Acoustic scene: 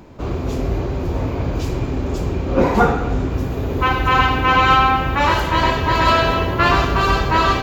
subway station